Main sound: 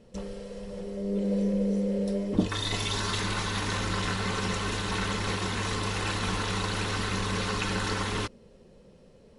washing machine